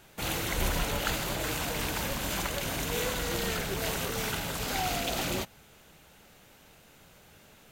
Water fountain at Jardim Augusto Gil, garden by Miradouro Sophia de Mello Breyner, Graça, Lisboa/Lisbon. People talking nearby